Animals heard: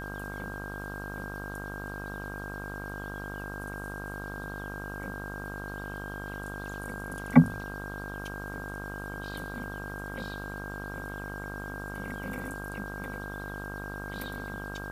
Fork-tailed Drongo